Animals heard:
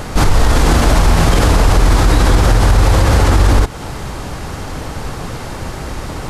Gray Catbird